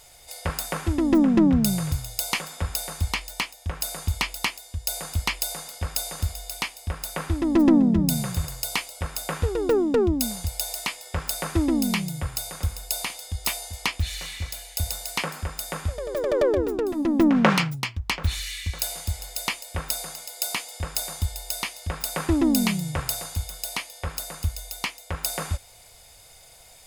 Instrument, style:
drum kit, latin